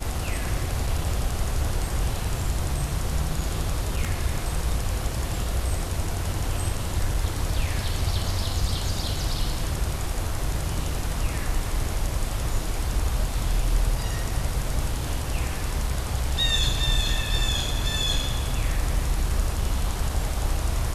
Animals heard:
Blue Jay, Ovenbird, unidentified bird